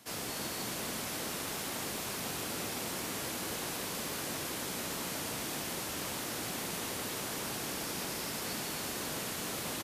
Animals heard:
Black-throated Green Warbler